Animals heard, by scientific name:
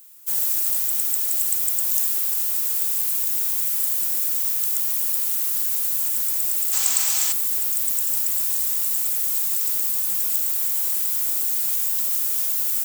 Decticus albifrons